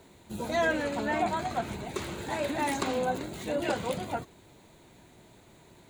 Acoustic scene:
residential area